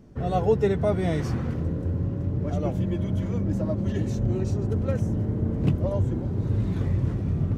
Int-Convertible-car01
This is a field recording of a convertible BMW, with rooftop down.
engine, convertible, bmw, car